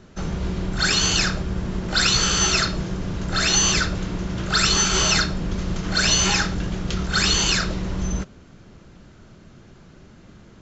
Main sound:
slide rail